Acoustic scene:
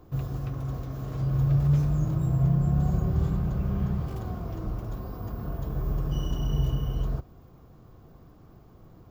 bus